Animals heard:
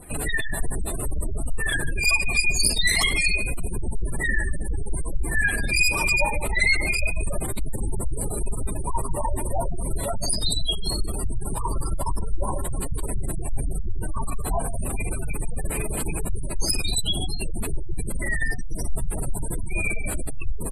Orange-billed Nightingale-Thrush, Tropical Kingbird, Yellow-backed Oriole